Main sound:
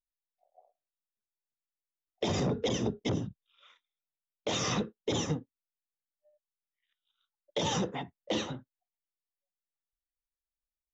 cough